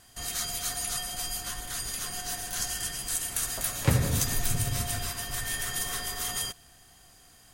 Nagra ARES BB+ & 2 Schoeps CMC 5U 2011. brush rubbed on a small bell
bell, brush, rubbed